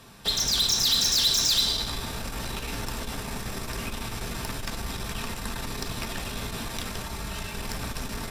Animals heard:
Ovenbird, Red-eyed Vireo